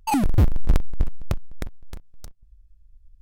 low pulse fade
SFX, sample, 8, game, bit